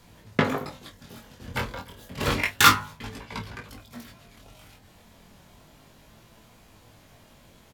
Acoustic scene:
kitchen